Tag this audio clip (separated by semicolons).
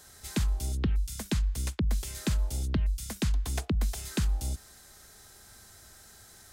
126-bpm; beat; drum-loop; groove; house; loop; minimal-house; rhythm